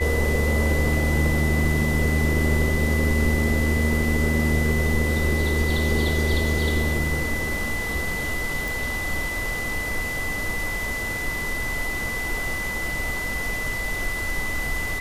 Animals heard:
Ovenbird